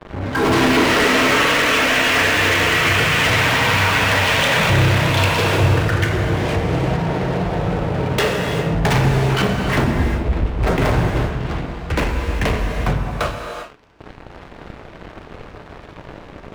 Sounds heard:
door open close, footsteps, light switch, running water, toilet flushing